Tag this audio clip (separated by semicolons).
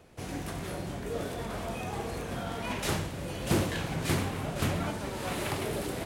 central; chile; food; market; mercado; ostras; oyster; restaurant; santiago; sea